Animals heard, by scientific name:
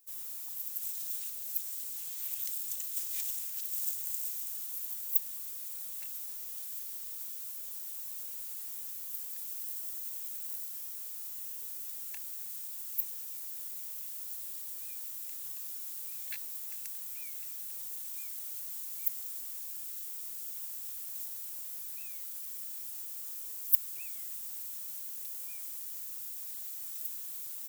Poecilimon chopardi